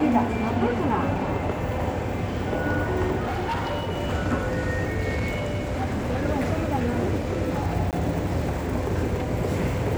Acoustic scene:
subway station